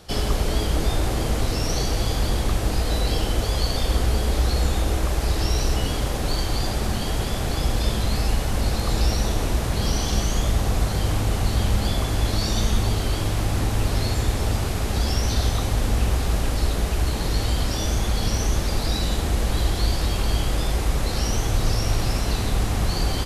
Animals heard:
American Goldfinch